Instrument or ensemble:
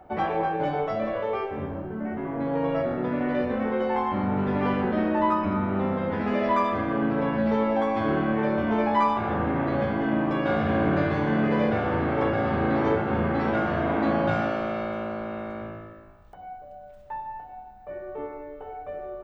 solo piano